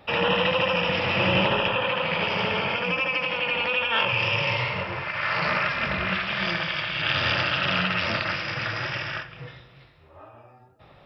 weird monster sound
my first sound ever! recorder with a cheap mono mic and post processed with adobe audition ( slowdown, pitch, etc)